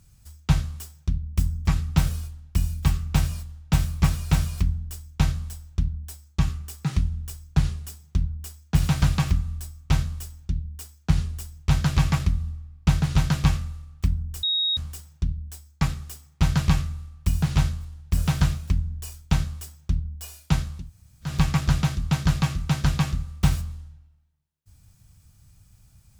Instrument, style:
drum kit, rock